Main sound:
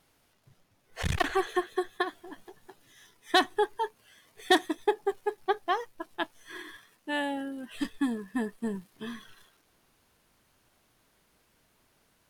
laughter